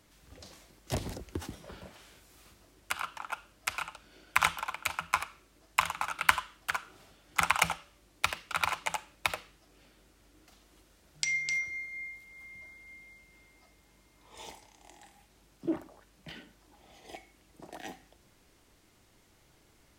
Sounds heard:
keyboard typing, phone ringing